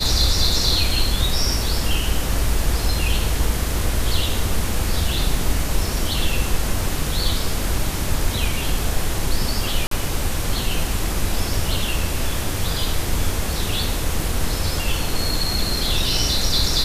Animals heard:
Black-throated Green Warbler, Ovenbird, Red-eyed Vireo